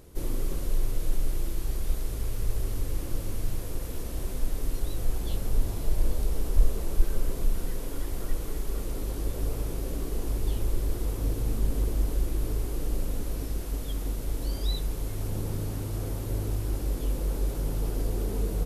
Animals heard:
Hawaii Amakihi